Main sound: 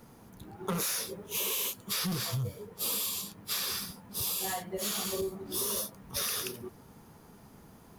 sniff